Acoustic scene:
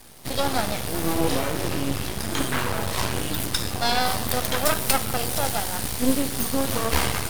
restaurant